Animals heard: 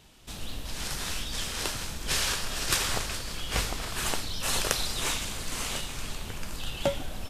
Mourning Warbler, Red-eyed Vireo